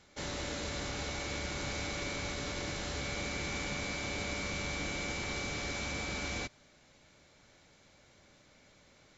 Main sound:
pump